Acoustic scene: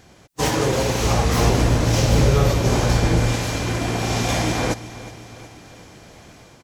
subway station